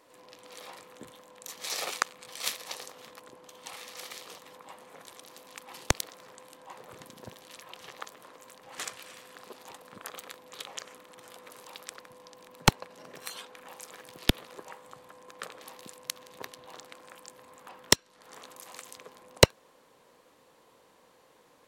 The sound of cereal in a bowl with milk being pushed around with a spoon.
It sounds a bit like squelching gore or worms writhing in gore. unfortunately it has the occasional pop.